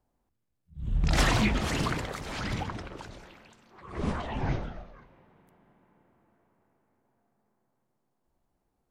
titleflight-paint-splat-spill
Used for an animated title open, sounds liquidy, like paint.